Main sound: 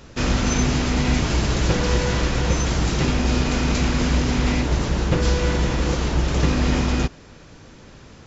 slide rail